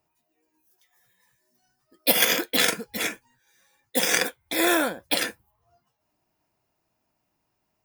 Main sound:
cough